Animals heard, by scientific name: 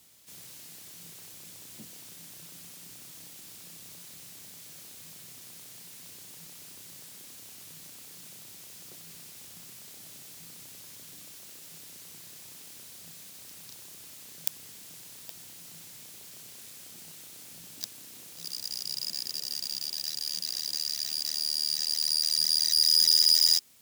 Pteronemobius lineolatus